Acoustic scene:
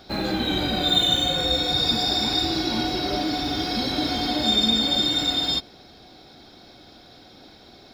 subway station